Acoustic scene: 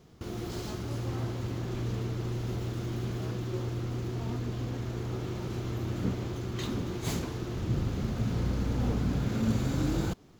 bus